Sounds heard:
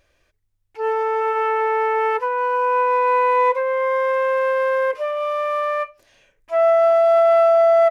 wind instrument and woodwind instrument, musical instrument, music